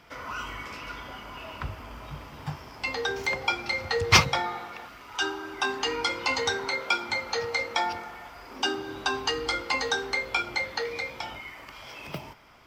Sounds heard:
phone ringing